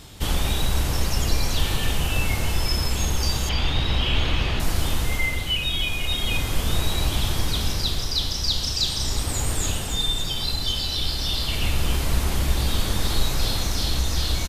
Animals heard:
Black-and-white Warbler, Chestnut-sided Warbler, Eastern Wood pewee, Hermit Thrush, Ovenbird, Red-eyed Vireo